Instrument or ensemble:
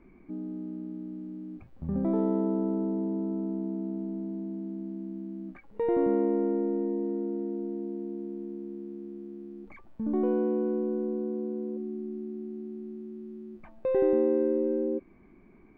electric guitar